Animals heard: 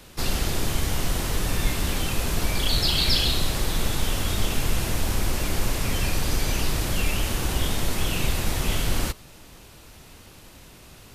American Robin, Chestnut-sided Warbler, Mourning Warbler, Pine Warbler, Veery